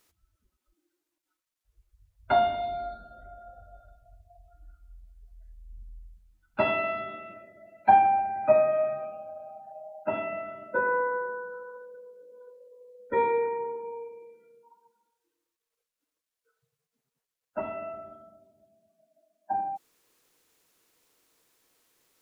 who plays on the piano?
Scary piano-sound. I've recorded this sound on my digital paino "Roland F-120" whit a studio-mic. Enjoy!
F-120, creepy, ghost, horror, music, piano, play, plays, roland, scary